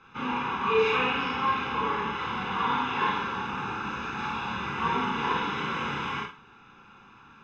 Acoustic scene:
subway station